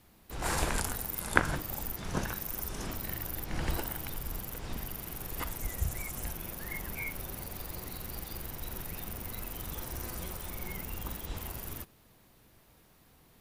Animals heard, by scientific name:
Bicolorana bicolor